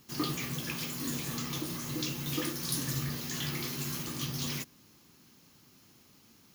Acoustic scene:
restroom